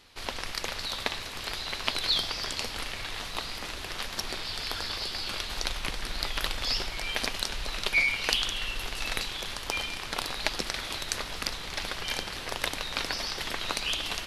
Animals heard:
Hawaii Akepa, Hawaii Creeper, Iiwi